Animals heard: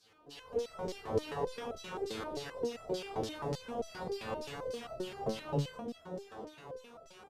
Red-eyed Vireo